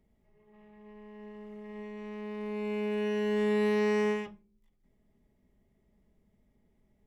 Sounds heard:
bowed string instrument, musical instrument, music